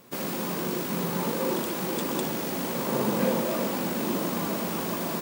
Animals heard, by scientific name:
Chorthippus biguttulus